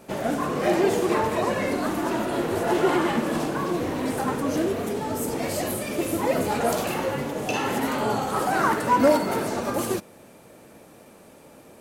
Ambiance d'un salon marchand, en France.
Atmosphere of a trade show, in France.
general-noise, atmosphere, soundscape, atmos, background-sound, background, noise, sounds, atmo, effect, ambiance, ambience, ambient, sound